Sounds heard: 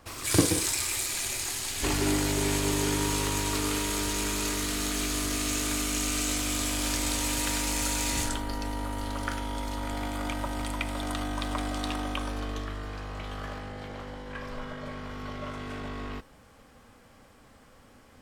coffee machine, running water